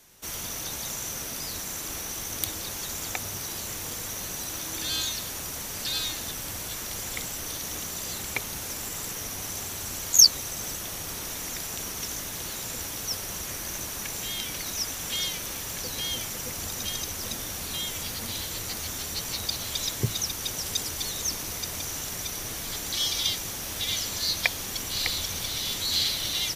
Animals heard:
Blacksmith Lapwing, Egyptian Goose, Western Yellow Wagtail